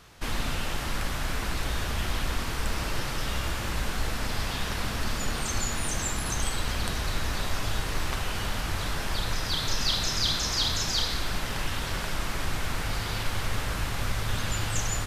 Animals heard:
Blackburnian Warbler, Ovenbird, Red-eyed Vireo